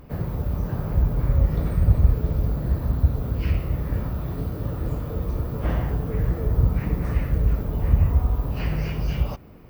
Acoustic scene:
residential area